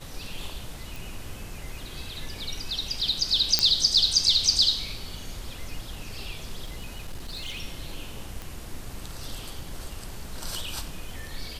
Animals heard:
American Robin, Ovenbird, Red-breasted Nuthatch, Red-eyed Vireo, Wood Thrush